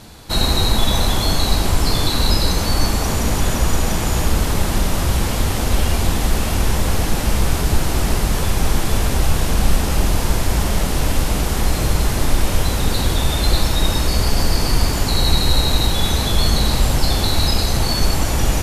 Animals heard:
Winter Wren